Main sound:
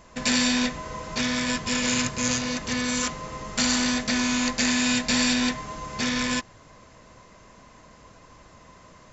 slide rail